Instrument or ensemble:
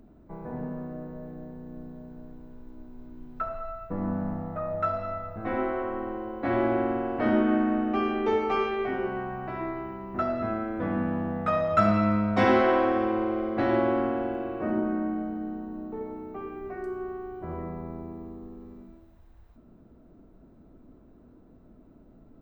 solo piano